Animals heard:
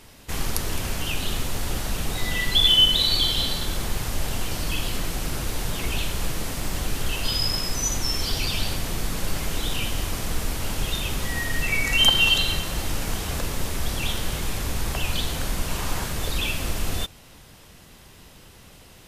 Hermit Thrush, Red-eyed Vireo